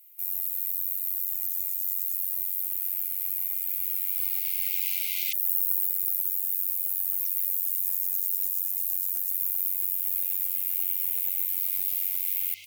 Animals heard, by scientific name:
Roeseliana roeselii